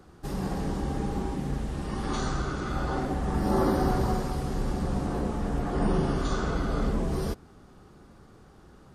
An Airplane that left Amsterdam Airport Schiphol a short while ago, passes me sleeping. I haven't heard it but my Olympus WS-100 registered it because I didn't switch it off when I fell asleep.